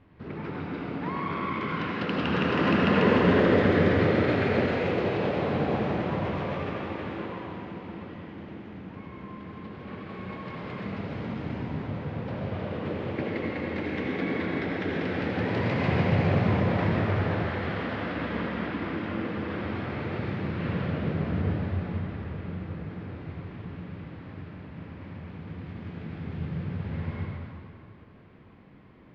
Roller coaster- nothing really noteworthy about this recording. It’s just a nice wide stereo capture of an old style wood-frame roller coaster. I think there were only 2 or 3 people riding it as I did this recording, as it was a not-at-all busy weekday afternoon in the off season. We get a passing motorcycle at the very beginning, and then a distant plane just prior to the roller coaster.
Nady stereo condenser microphone
Focusrite Saffire Pro24 interface
Logic 8 on a MacBook Pro
San Diego